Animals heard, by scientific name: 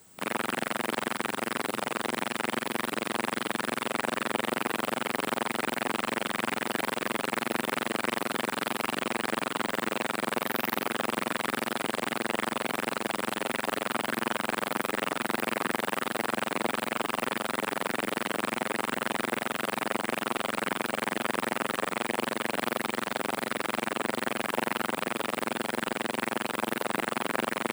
Bicolorana bicolor